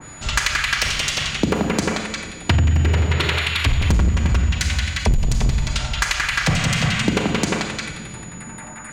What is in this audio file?
Loop without tail so you can loop it and cut as much as you want.